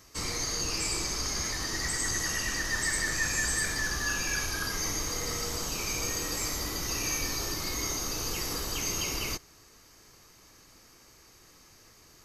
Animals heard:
Black-faced Antthrush, Buff-throated Woodcreeper, Gray-fronted Dove, Undulated Tinamou, White-winged Becard